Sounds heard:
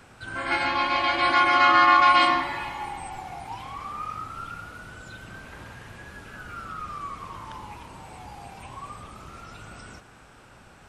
motor vehicle (road), siren, vehicle, alarm